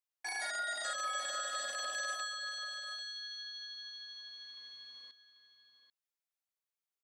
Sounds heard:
telephone, alarm